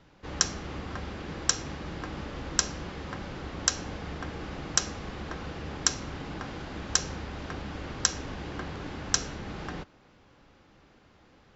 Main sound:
valve